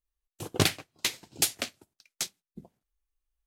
Sounds of the crumpled plastic drinking bottle before throwing out to the trash.
Recorded by the Huawei mobile phone, inside of the room.
Recording date 29.06.2019
waste, throw-out, drinking-bottle, polyethylene, crack, phut, crinkle, rupture, wrinkle, broke, crumpled, crash, crumple, drinking, grind, rumple, creak, burst, bottle, throwout, snap, trash, drink, out, break, screw, throw, plastic